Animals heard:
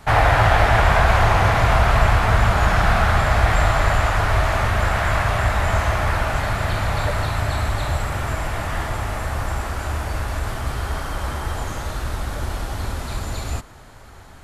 Northern Cardinal, Ovenbird